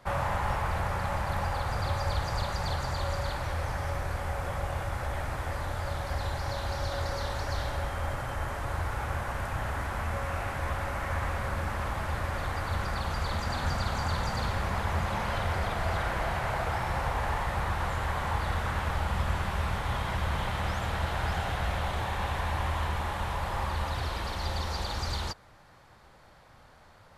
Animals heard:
Ovenbird, unidentified bird